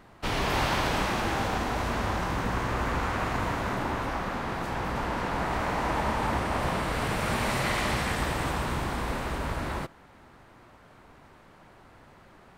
Madrid Cuesta San Vicente, close sound perspective. Medium traffic, close to the square, medium speed cars, siren, motorcycle, brakes, medium noise pedestrians.
Recorded with a Soundfield ST450 in a Sound Devices 744T